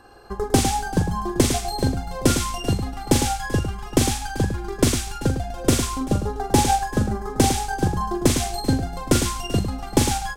trance pulse 2 140bpm
using my last test to make a little song, should be able to loop
metal, music, techno